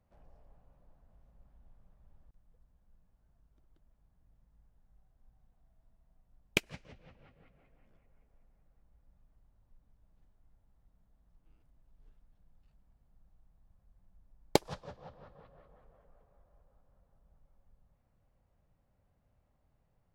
Three balloons burst under a brick arch in Castlefield, Manchester which displays the same physics as Echo Bridge, MA